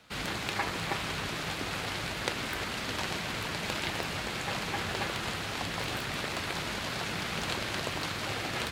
Soft rain with background noises
Recorded on Canon XF100 Camcorder with RODE NTG2 microphone